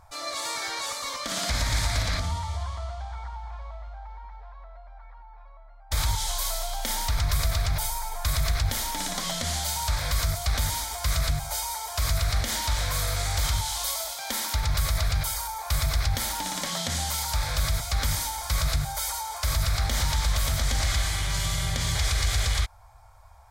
Deathcore Drum/Mix Sample with Guitars
Fully mixed parts to a clip of a track.
bass, deathcore, deathmetal, drums, metal, orchestra